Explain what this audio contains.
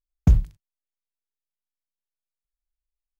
light and wide kick sound